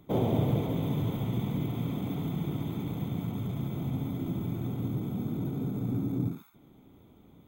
A soft demonic growl with some faint static and distortion at the end.